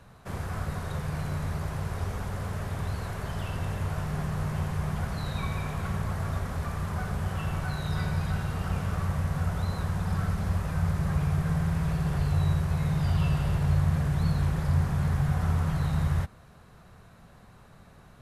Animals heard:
Baltimore Oriole, Canada Goose, Eastern Phoebe, Red-winged Blackbird